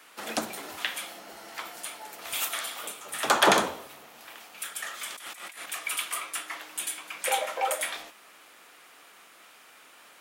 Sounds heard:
door open close, keyboard typing, phone ringing